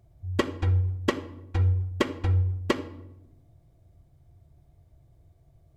BAS DARBUKA
130 bpm 7/8
130-bpm, anatolian, perc, percs